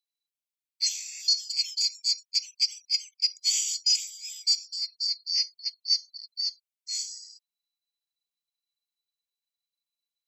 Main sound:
laughter